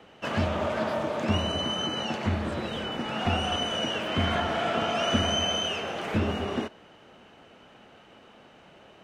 Charleroi's Zebra supporters singing and reaction, around 30m away.
song, shouting, football, cheers, fans